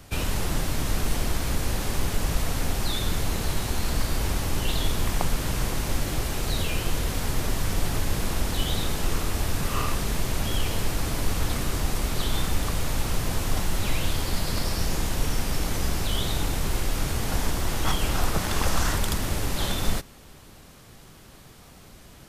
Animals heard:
Black-throated Blue Warbler, Blue-headed Vireo, Brown Creeper